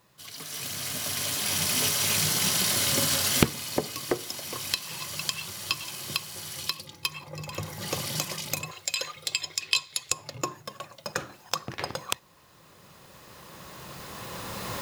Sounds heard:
cutlery dishes, footsteps, running water